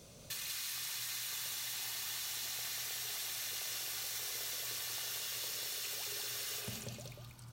You are welcome to use this sound any way you wish.
Sink water running. water faucet running in the bathroom.